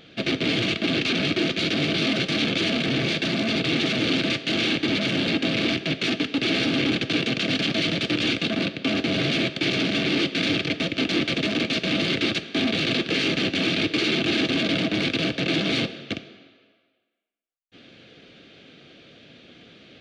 Recorded myself pulling on a balloon on GarageBand and edited the sound to make it sound like static. Enjoy!
Balloon, GarageBand, Scratch, Static